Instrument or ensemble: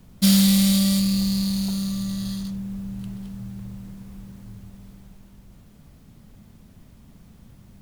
mbira mavembe (gandanga)